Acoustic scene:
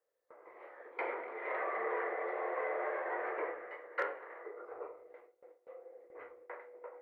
elevator